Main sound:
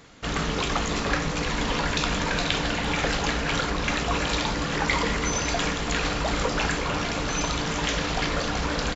pump